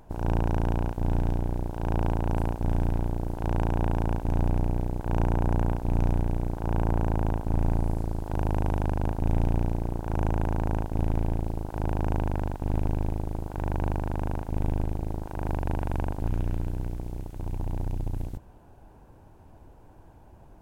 Cat purring
My 3mth old Scottish Fold purring VERY loudly.